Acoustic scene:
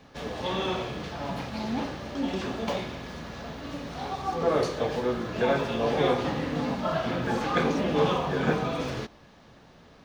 cafe